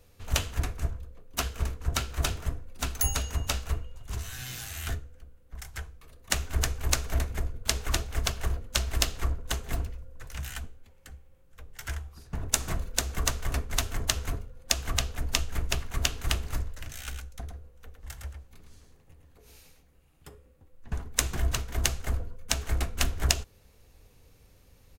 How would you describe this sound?
Recorded myself typing on an old typewriter using a Tascam DR07
old, typewriter, typing